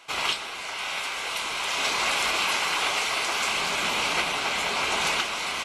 thunderstormy balcony070610
07.06.2010: about 15.00. the thunderstorm was coming. the rain and strong wind. recorded from my balcony (Poznan, Górna Wilda street). the bells sound and noise made by the clothes airer and ladder standing on my balcony.
more on: